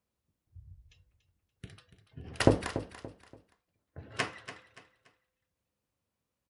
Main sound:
washing machine